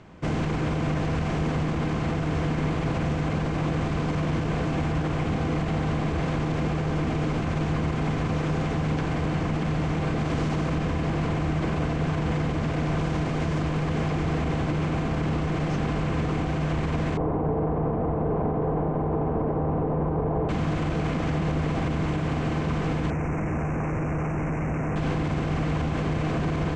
Humming machinery
55 seconds of constant hum
humming, fan, buzz